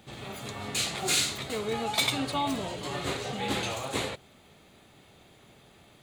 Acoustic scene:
restaurant